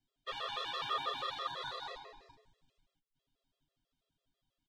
dragon roar big angry
Dragon sound created for a production of Shrek. Recorded and distorted the voice of the actress playing the dragon using Audacity.
angry, beast, big, creature, dragon, huge, monster, roar, vocalization